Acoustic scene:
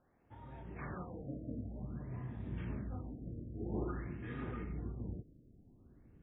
cafe